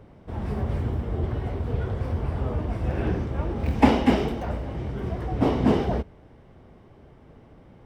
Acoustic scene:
subway station